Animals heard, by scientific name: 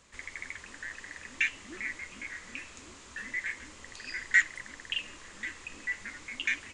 Boana bischoffi, Dendropsophus minutus, Leptodactylus latrans, Sphaenorhynchus surdus